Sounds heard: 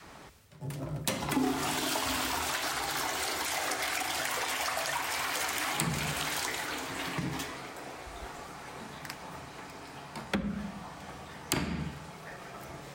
toilet flushing, wardrobe drawer open close